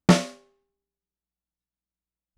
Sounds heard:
snare drum, drum, percussion, musical instrument, music